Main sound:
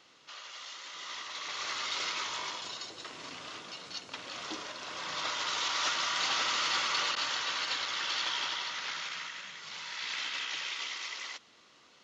lawn mower